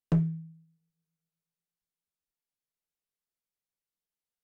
This drum is an authentic Sangban carved from wood in Maui and fitted with cow hide skins then sampled on Roland SPDSX